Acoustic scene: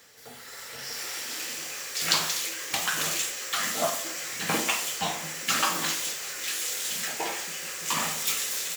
restroom